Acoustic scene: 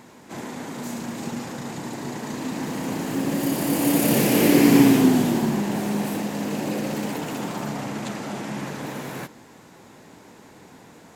street